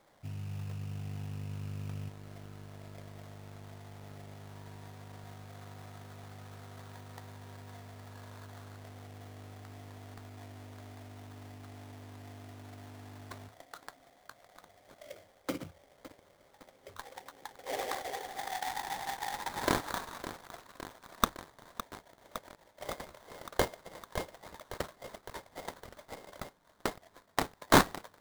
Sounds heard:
coffee machine, cutlery dishes